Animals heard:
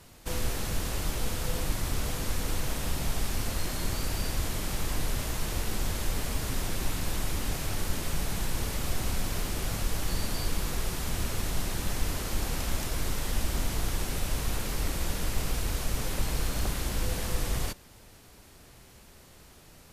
Black-throated Green Warbler